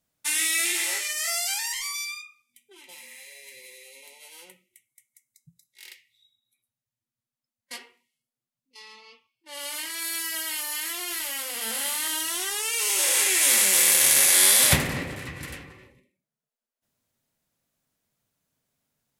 squeaky door hinge open and close 2
This is from my security screen door before applying lubricant to get rid of the creak/squeak. I used my Zoom H2n and then removed the ambient noises with Adobe Audition.
creak, creaking, creaky-door, metal-screen-door, squeak, squeaking, squeaky-door